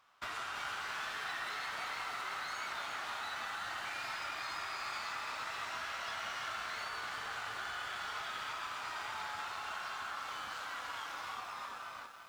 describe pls
Crowd Screaming
The scream used in Competition Karma.